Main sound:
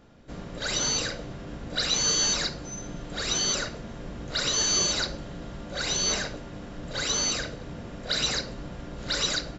slide rail